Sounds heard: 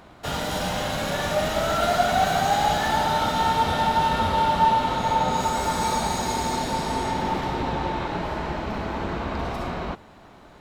train, vehicle, rail transport